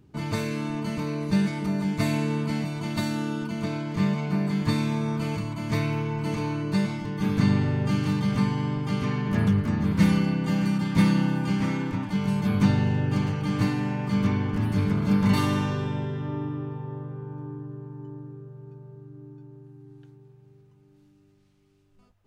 Easy acoustic song. Thrее сhorвs played fight. 4/4, Temp 90.
clean, open-chords, acoustic